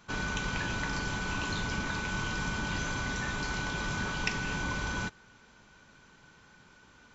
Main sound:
pump